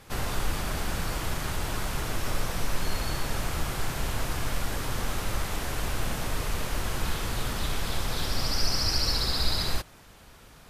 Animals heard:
Black-throated Green Warbler, Dark-eyed Junco, Ovenbird, Pine Warbler